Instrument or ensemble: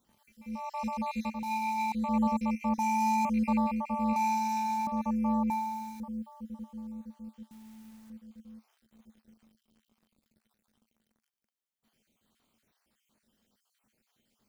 vibraphone